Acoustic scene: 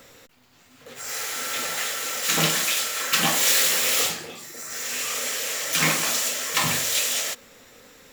restroom